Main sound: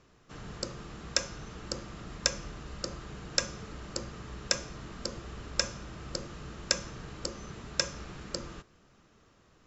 valve